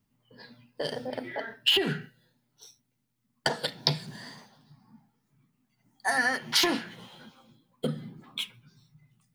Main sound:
sneeze